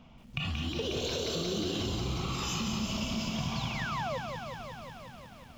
here is a few greatly disturbing monster sounds I recorded :)
Recorded with Sony HDR PJ260V then edited with Audacity
beast, beasts, big, creature, creepy, growl, growls, horror, huge, monster, noise, noises, scary, sounds